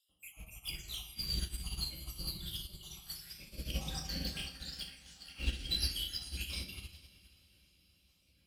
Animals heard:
Eurasian Skylark